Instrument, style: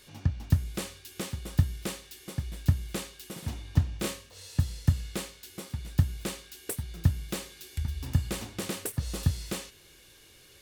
drum kit, jazz